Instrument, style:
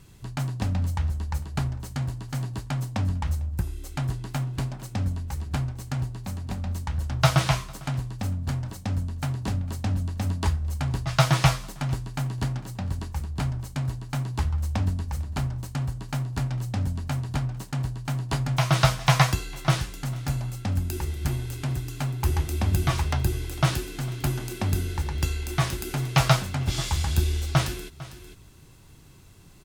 drum kit, latin